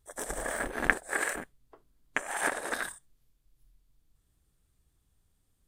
Frottement de deux pierres.
Rubbing of 2 stones.